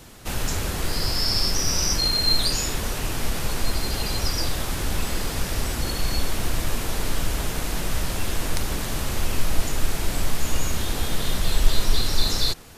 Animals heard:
Black-capped Chickadee, Black-throated Green Warbler, Ovenbird, Yellow-rumped Warbler